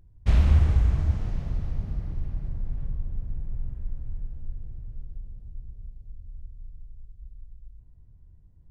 Impact Transition
Had a lot of fun with this one. Was up awaiting moderation but decided to make the brass slightly louder before it was approved. Used Kontakt, and Damage with a fair amount of compression on the master chain.
action, cinematic, cue, dramatic, movie, orchestral, scene, strings